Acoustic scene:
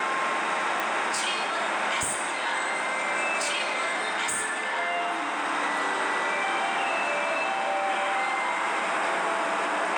subway station